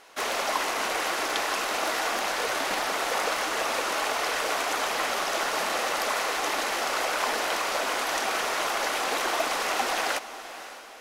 Lithia Creek 06
Running water in Lithia Creek, running through Ashland, OR, USA. Recorded August 1, 2008 using a Sony PCM-D50 hand-held recorder with built-in microphones. Nice range of natural water noise, faint background traffic noise.
ambient, built-in-mic, field-recording, splash, urban, water, wikiGong